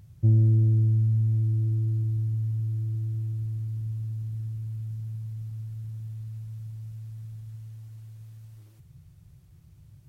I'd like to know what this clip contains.
Tape Bass 11
Lo-fi tape samples at your disposal.
bass, collab-2, Jordan-Mills, lo-fi, lofi, mojomills, tape, vintage